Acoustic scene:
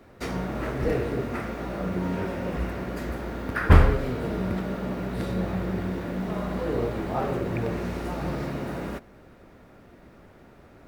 cafe